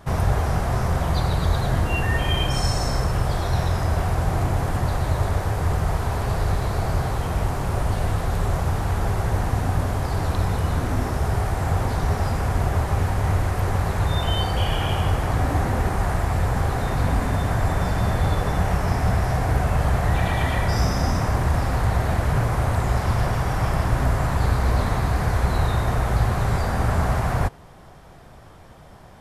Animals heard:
American Goldfinch, Song Sparrow, Wood Thrush